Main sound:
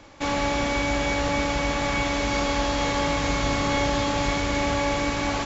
fan